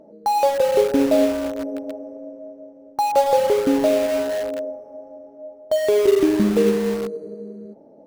Pleasant pluck with reverb
88-bpm, loop, melodic, pleasant, pluck, sinus